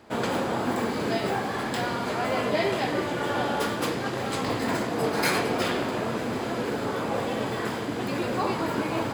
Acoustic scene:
crowded indoor